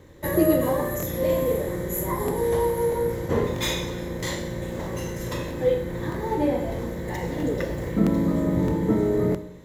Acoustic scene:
crowded indoor